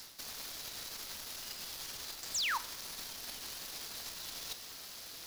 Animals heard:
Hermit Thrush, Red-eyed Vireo